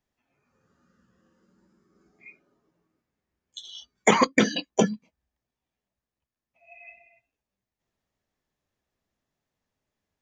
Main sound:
cough